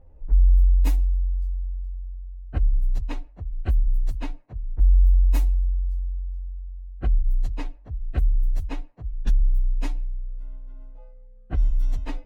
On Road mini beat 1
thump, drum, rap, thumping, hip-hop, piano